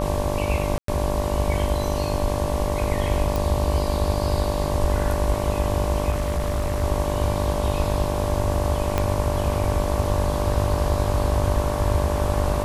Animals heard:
Gray Catbird, Red-bellied Woodpecker